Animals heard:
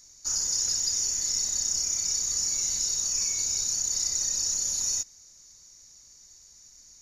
Black-faced Antthrush, Gray Antwren, Gray-fronted Dove, Hauxwell's Thrush, Thrush-like Wren